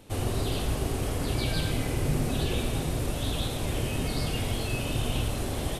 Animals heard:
Red-eyed Vireo, Wood Thrush